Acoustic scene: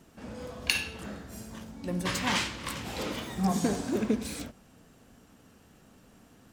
restaurant